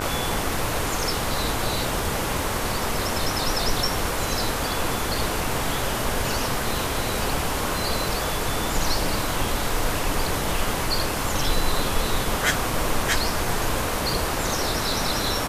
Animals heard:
Common Raven, Dusky Flycatcher, MacGillivray's Warbler, Mountain Chickadee